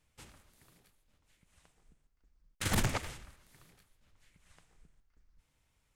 A dinosaur falls to the ground. Heavy impact. Made with dufflebag, laundry bag, leather couch cushions and a plastic bag.
Second impact has a slightly different EQ
impact, floor, giant, drop, creature, ground, heavy, dinosaur, monster, falling, thud, fall